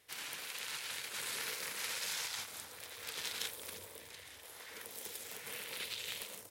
SAND POUR
Grabbing sand and pourring it on a pile of sand. Close perspective
pour, sable, pouring, sand, texture, grain, grabbing